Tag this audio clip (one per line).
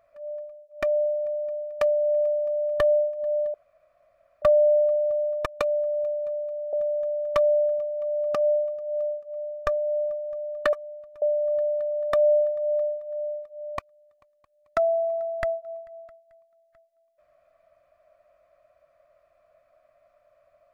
beat
kapling
minimal